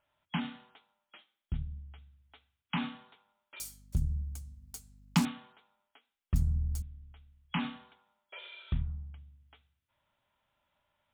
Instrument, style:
drum kit, rock